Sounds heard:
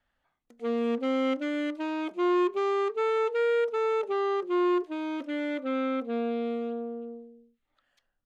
wind instrument and woodwind instrument, musical instrument, music